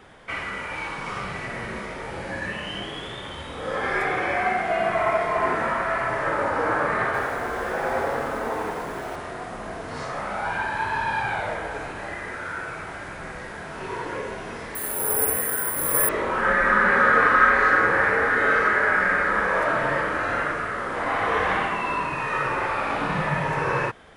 cave monsters
Sound of scary monsters living in caves...
monsters, scary